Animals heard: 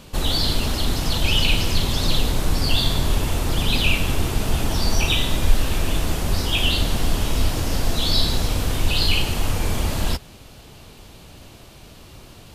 Ovenbird, Red-eyed Vireo